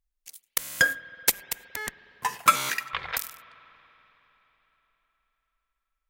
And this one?
BuzzyPercussion 127bpm03 LoopCache AbstractPercussion
Abstract Percussion Loop made from field recorded found sounds
Abstract, Loop, Percussion